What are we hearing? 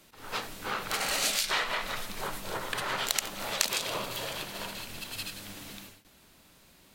08-2 cat rating in sand
Cat is ratinf in sand. How she can do it ? I dunno
cat, sand